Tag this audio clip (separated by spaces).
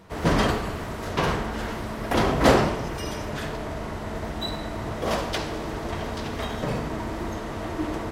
field-recording truck dustcart garbade poznan street garbage-truck poeple poland